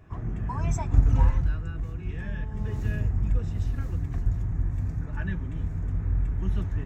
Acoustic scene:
car